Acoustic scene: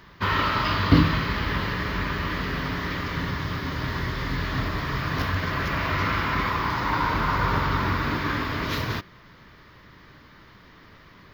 street